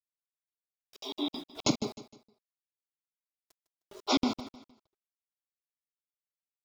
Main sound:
sigh